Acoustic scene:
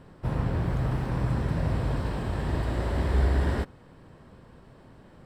residential area